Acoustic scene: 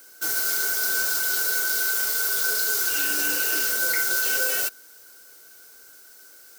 restroom